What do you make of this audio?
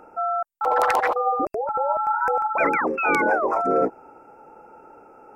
Alien TV Transmission
Effect, Dubstep, Spooky, Sound, Background, Noise, Dub, Synth, Audio, Alien, Ambient, Electronic